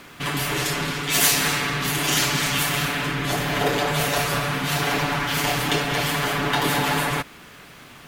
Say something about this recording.
Radio Interference
I'm not really sure what i was going for, but it turned out to be this. I'd describe it as aliens trying to communicate with humans through radio or something. Original sound was me kicking snow off of a small bush. Recorded on my iPhone8. Edited in Audition.
data, bionic